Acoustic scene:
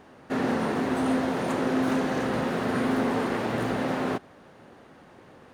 subway station